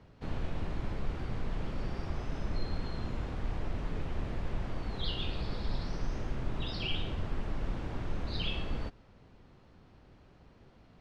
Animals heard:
Black-throated Blue Warbler, Black-throated Green Warbler, Red-eyed Vireo